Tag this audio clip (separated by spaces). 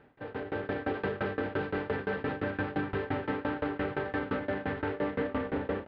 ambience dark pad drone atmosphere sfx epic fx space soundscape melancholic science-fiction ambient deep cosmos sci-fi